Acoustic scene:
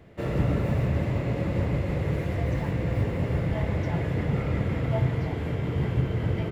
subway